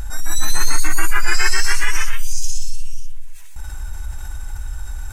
Custom Lex Matrix FX - Nova Sound
Kick, Custom, Rhythm, NovaSound, House, Lex, XBass, Loop, Dru, Propellerheads, Kit, FX